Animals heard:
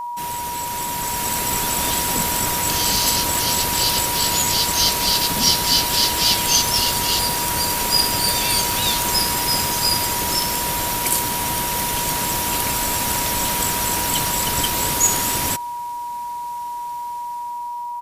Eastern Violet-backed Sunbird, Rufous Chatterer, Spotted Morning-Thrush